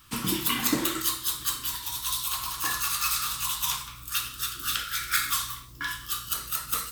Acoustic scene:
restroom